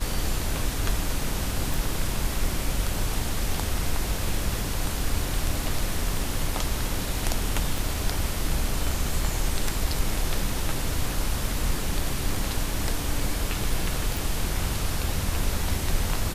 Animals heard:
Black-and-white Warbler